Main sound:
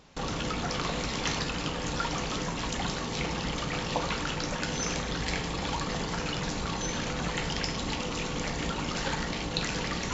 pump